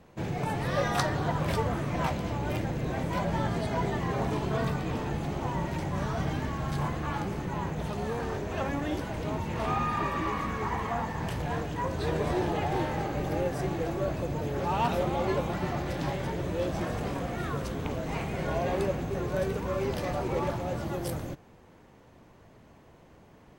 park square people some close voices spanish and distant traffic hum Havana, Cuba 2008